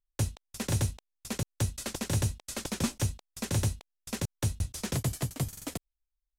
break beats loops 170